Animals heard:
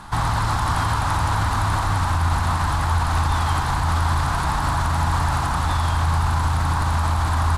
Blue Jay